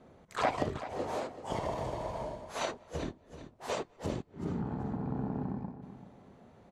A monster voice sound to be used in horror games. Useful for all kind of medium sized monsters and other evil creatures.
fear, horror, video-game, scary, games, voice, rpg, epic, gamedev, indiegamedev, frightful, videogames, terrifying, frightening, game, gamedeveloping, monster, gaming, indiedev, sfx, fantasy